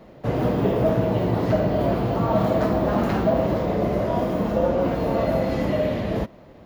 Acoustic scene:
subway station